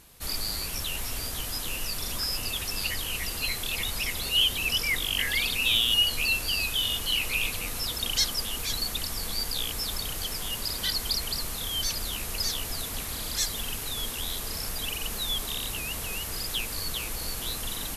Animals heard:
Chinese Hwamei, Eurasian Skylark, Hawaii Amakihi